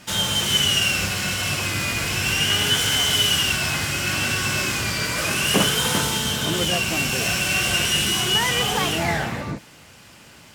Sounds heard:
sawing, tools